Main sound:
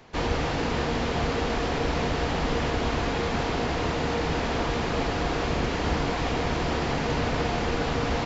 fan